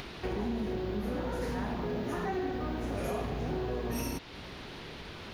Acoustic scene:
cafe